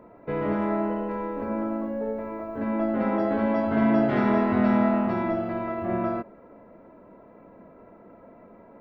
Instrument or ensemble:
solo piano